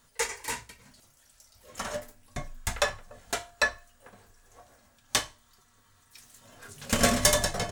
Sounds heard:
sink (filling or washing), domestic sounds and home sounds